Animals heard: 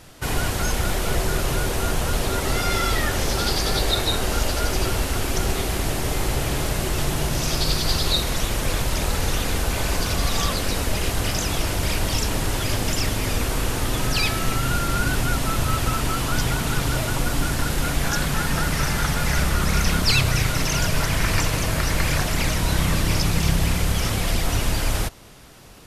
Red-backed Scrub-Robin